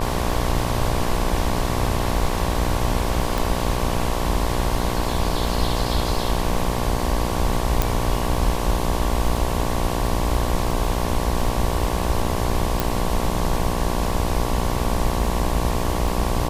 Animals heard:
Hermit Thrush, Ovenbird